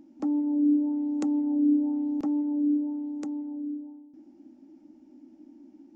ABIDAR Dina 2022 son3
For my third sound I wanted to create a clock sound.
To create this effect I added in markers the notes RE MI MI RE.
I then used a duplicate echo to intensify the city clock, I added the Wahwah effect and then I finished on a fade out.
tick, clock